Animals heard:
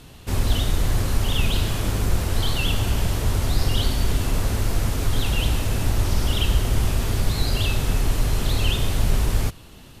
Red-eyed Vireo